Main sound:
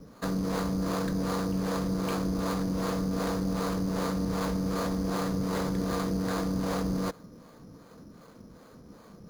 pump